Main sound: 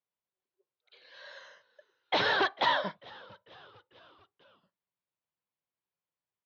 cough